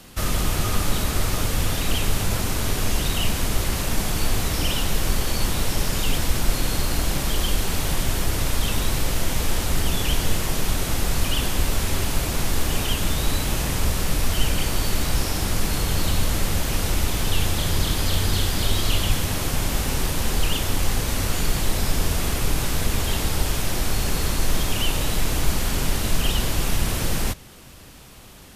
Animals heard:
Black-throated Green Warbler, Eastern Wood pewee, Ovenbird, Red-eyed Vireo